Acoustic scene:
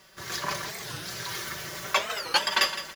kitchen